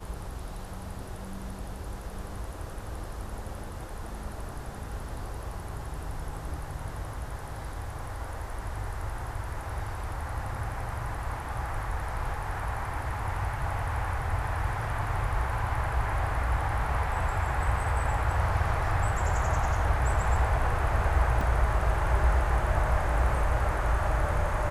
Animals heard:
Black-capped Chickadee